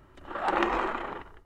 I found a busted-up See-N-Say in a thrift shop in LA. The trigger doesn't work, but the arrow spins just fine and makes a weird sound. Here are a bunch of them!
recorded on 28 July 2010 with a Zoom H4. No processing, no EQ, no nothing!